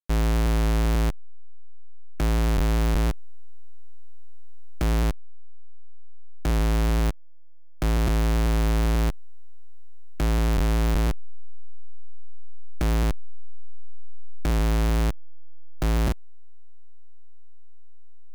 PHAT SUB BASS
Wobbles, LFO, bass